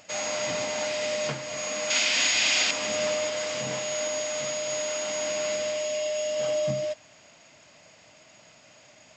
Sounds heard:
vacuum cleaner